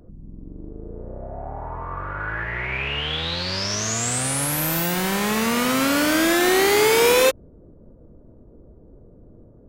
Riser Pitched 03
Riser made with Massive in Reaper. Eight bars long.